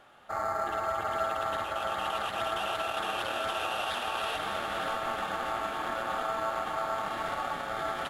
alien dial-up modem, or an alien printer
film, ambience, fx, alien, dark, filter, fear, creepy, drone, reverb, background, game, effect, ambient